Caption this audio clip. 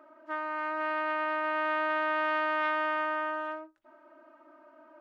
trumpet-dsharp4
Part of the Good-sounds dataset of monophonic instrumental sounds.
single-note, trumpet